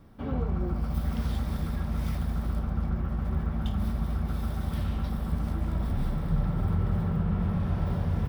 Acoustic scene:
bus